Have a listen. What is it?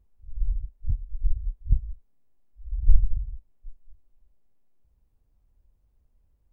rumble caused by fumble on a zoom
deep, rumble, rumbling